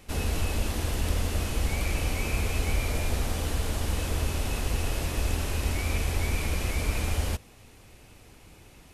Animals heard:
Tufted Titmouse